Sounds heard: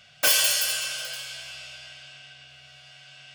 hi-hat, cymbal, percussion, musical instrument, music